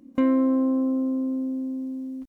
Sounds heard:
electric guitar, strum, guitar, plucked string instrument, musical instrument, music